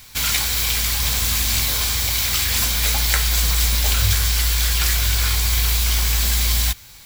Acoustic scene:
restroom